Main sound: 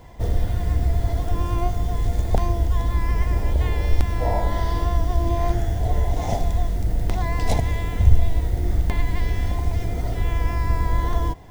mosquito